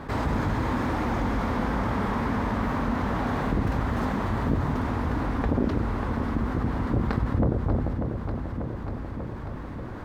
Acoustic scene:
street